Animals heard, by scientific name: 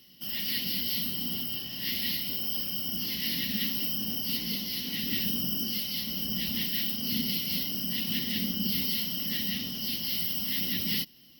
Pterophylla camellifolia